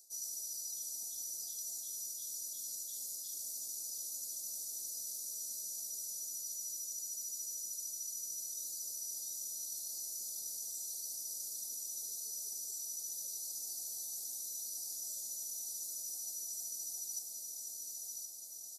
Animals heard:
Gray Apalis